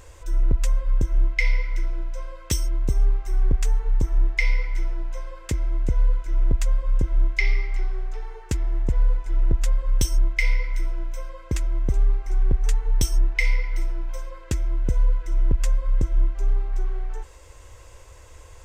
Rap / Hip-hop Loop [2014]
Hope you enjoy, leave feedback please! Created with FL studio using "Trappy Kick - Ollie Ollie" Sawer and a few preset sounds that were included with FL.[August 20, 1:30 am] Florida
2014, Hip-Hop, horror, New, Rap, Trap